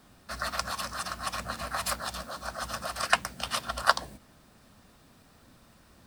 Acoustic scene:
restroom